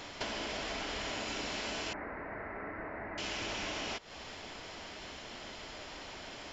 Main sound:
fan